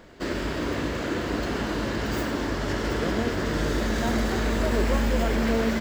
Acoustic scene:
street